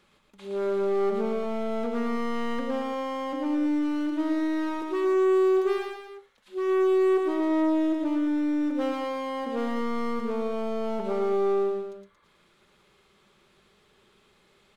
Sax Alto - G minor
Part of the Good-sounds dataset of monophonic instrumental sounds.
instrument::sax_alto
note::G
good-sounds-id::6809
mode::natural minor